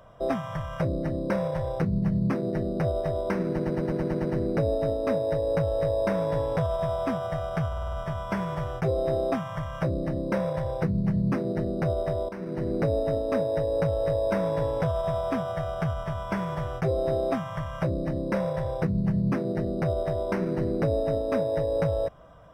8 bit game loop 009 simple mix 3 long 120 bpm
bpm, synth, gameloop, free, loop, nintendo, loops, 8-bit, 120, 8-bits, 8, sega, electronic, gamemusic, bit, beat, 8bitmusic, electro, drum, game, gameboy, music, bass, josepres, mario, 8bit